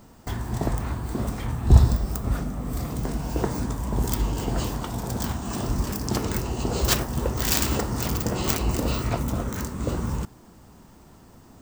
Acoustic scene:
residential area